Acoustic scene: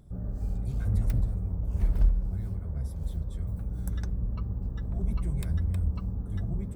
car